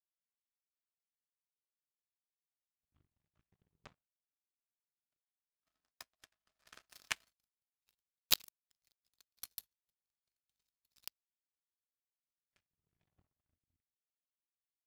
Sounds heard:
keychain, wardrobe drawer open close